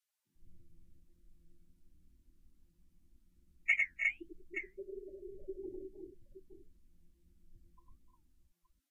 Chris' window noise
The sound of the wind howling against the window pane in my friends apartment. Plastic blinds can be heard striking a window pane on the other side of the room.
sound-effect, atmosphere